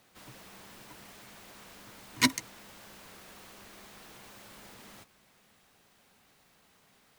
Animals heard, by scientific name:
Incertana incerta